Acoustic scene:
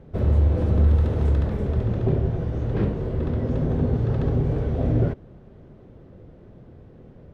bus